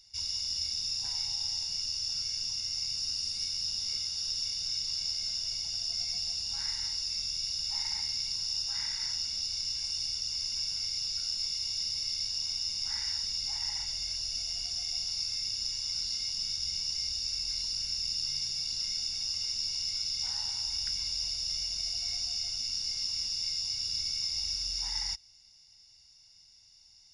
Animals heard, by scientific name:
Boana albopunctata